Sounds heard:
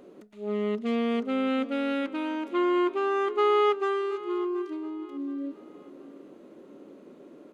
wind instrument and woodwind instrument, musical instrument, music